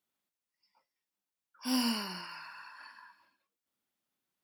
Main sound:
sigh